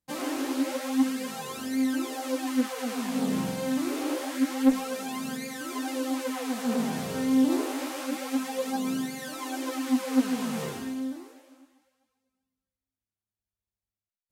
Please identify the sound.
Dirty Phaser - C4
This is a sample from my Q Rack hardware synth. It is part of the "Q multi 008: Dirty Phaser" sample pack. The sound is on the key in the name of the file. A hard lead sound with added harshness using a phaser effect.
waldorf, multi-sample, phaser, lead, synth, electronic, hard